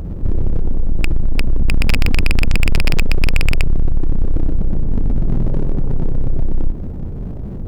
An ambient sound from the Sokobanned project.
tangostudio, sound, tango, zynaddsubfx, ladspa, studio, jack-rack, linux, ambient